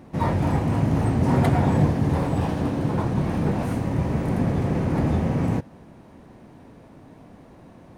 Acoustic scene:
bus